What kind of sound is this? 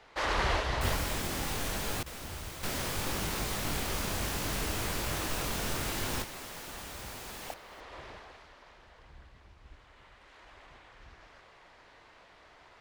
sea wave 3
ocean, seaside, wave, shore, coast